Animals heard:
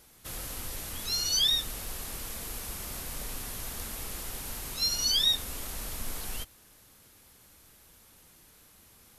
Hawaii Amakihi